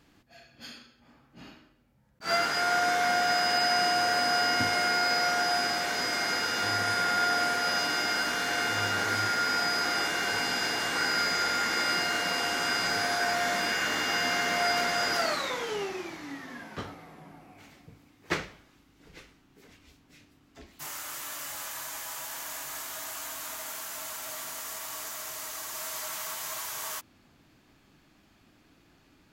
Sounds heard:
cutlery dishes, footsteps, running water, vacuum cleaner